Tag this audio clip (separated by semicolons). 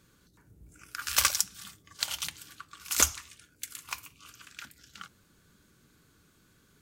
munch; grow; pepper; vines; eat; interior; wet; apple; crunch; chew; zombie; bell; bite